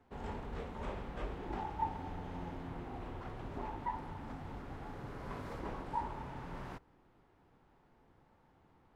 City Trafic Tram Cars Rotterdam
Outdoor city traffic.
Rotterdam, The-Netherlands, Transport, Cars, Tram